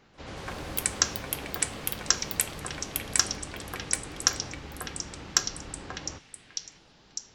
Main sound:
valve